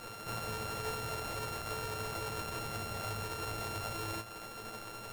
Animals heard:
Ovenbird